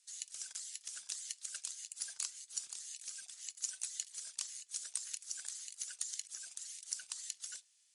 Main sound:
bicycle